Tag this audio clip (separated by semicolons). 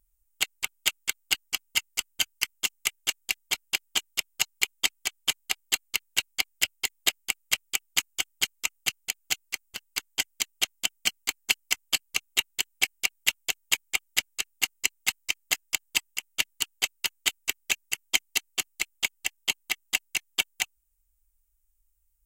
game; timer; tock; ticks; time; tick; paste; ticking; movie; tick-tock